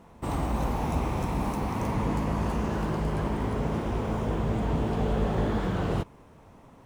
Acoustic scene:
street